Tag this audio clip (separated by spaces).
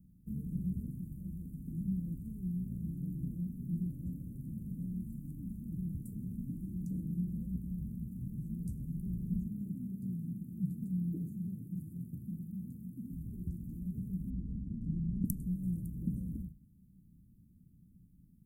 field-recording boules